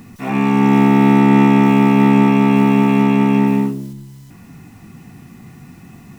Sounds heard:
bowed string instrument, musical instrument, music